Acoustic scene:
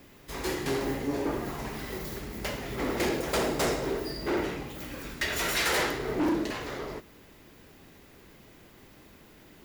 restaurant